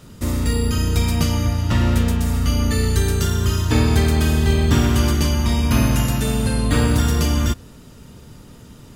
Short loops 14 03 2015 4
made in ableton live 9 lite - despite many crashes of ableton live 9 lite
;the program does not seem to work very well on my pc - luckily the program has
built in recovery for my midi projects after crashes occur.
- vst plugins : Balthor, Sympho, Alchemy, ToyOrgan, Sonatina Flute- Many are free VST Instruments from vstplanet !
bye
gameloop game music loop games organ piano sound melody tune synth ingame happy bells
music, sound, loop, synth, melody, bells, games, game, gameloop, tune, organ, ingame, piano, happy